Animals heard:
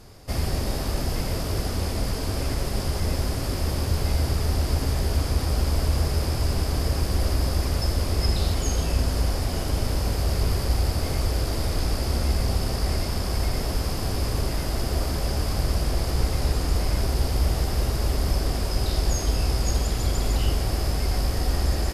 Song Sparrow